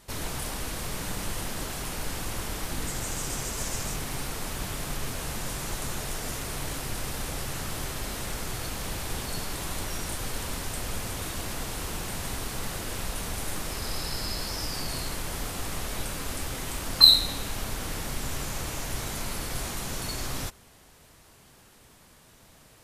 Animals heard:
Anna's Hummingbird, Orange-crowned Warbler